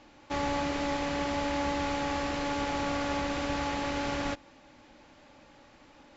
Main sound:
fan